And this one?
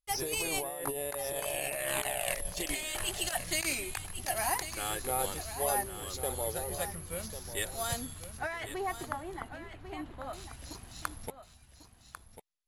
Recorded on an MP3 player using the voice recorder. Recorded at the Concord RSL Women's Bowling Club on a Sunday. Sound of people complementing bowler on their bowl.
ambient, australia, bowls, english, field, grass, lawn, recording, sport, talking, voice